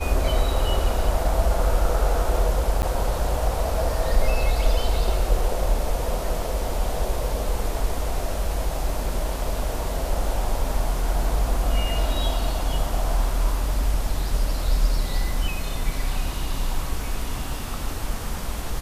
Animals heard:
Common Yellowthroat, Hermit Thrush, Red-winged Blackbird